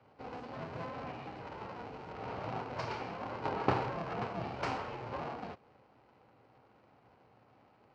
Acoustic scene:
cafe